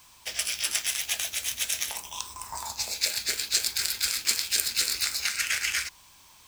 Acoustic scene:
restroom